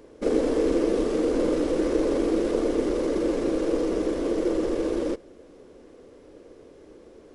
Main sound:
wind